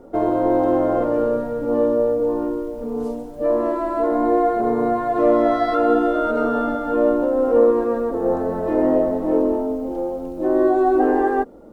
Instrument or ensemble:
wind octet